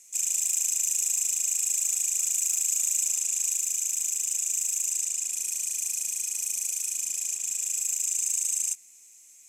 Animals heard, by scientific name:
Mecopoda elongata